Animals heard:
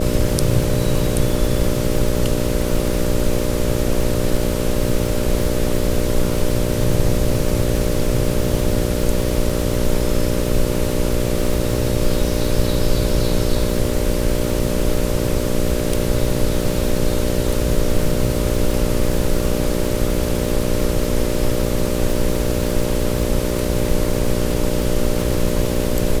Black-capped Chickadee, Ovenbird